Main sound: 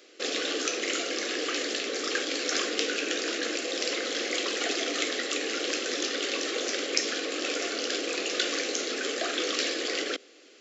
pump